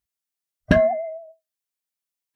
Small flask stuck in a mug which i dropped on the floor.
interesting sound which i then recorded three times slightly different microphone settings.
Used Swissonic Digital Recorder with stereo mics.